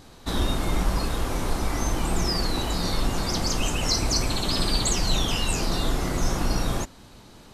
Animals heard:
Rufous-collared Sparrow